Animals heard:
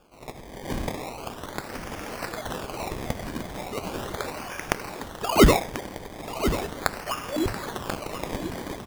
Apapane, Iiwi, Omao, Red-billed Leiothrix